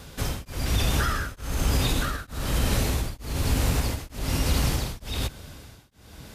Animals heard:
American Crow, American Robin, Black-throated Green Warbler, Ovenbird, Winter Wren